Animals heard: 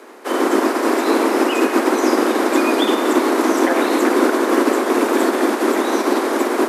Gray Catbird